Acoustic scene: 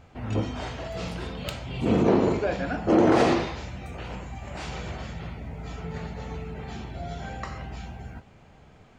restaurant